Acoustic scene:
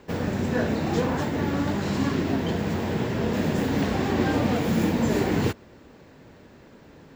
subway station